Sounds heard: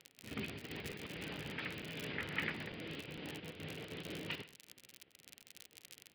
subway and metro and underground, rail transport, vehicle